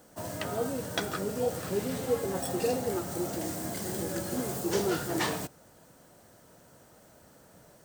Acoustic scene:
restaurant